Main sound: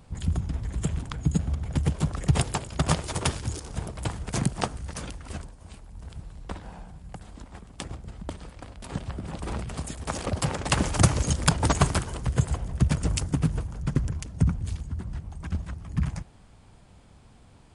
horse neigh